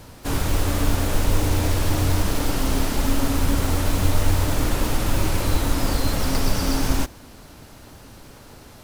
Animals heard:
Black-throated Blue Warbler